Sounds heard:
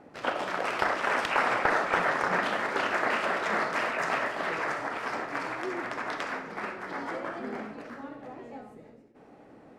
applause, human group actions